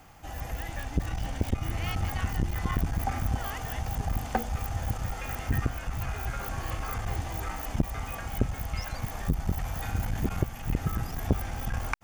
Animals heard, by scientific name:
Metrioptera saussuriana